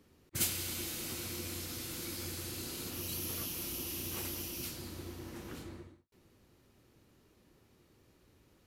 Bus-doors-sound-effect
bus, bus-stop, busstop, cars, traffic, transporation